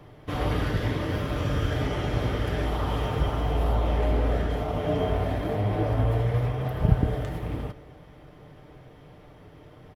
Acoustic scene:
residential area